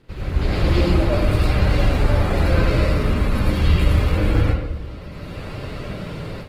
18-donetsk-train-station-nigh-freight-train-passing-by-in-distance
In the train station of donetsk a train passes by and then stops in the distance. You can clearly hear it's metal breaks against the metal of the tracks. People are talking in the background.
train, passing, station, donetsk, field-recording, freight